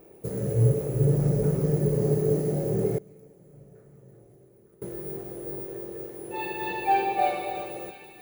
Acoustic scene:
elevator